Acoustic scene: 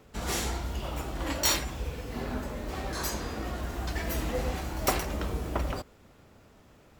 restaurant